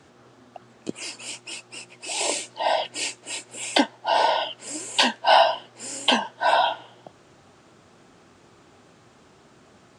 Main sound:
sniff